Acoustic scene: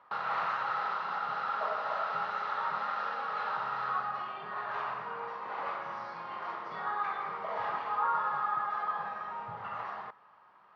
cafe